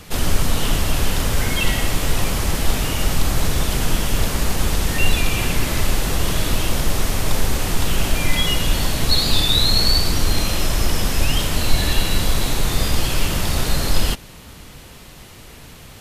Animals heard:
Eastern Wood pewee, Great Crested Flycatcher, Red-eyed Vireo, Winter Wren, Wood Thrush